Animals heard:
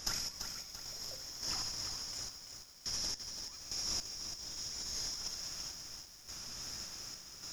Russet-backed Oropendola